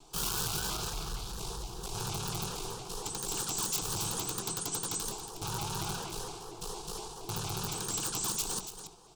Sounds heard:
gunshot and gunfire, explosion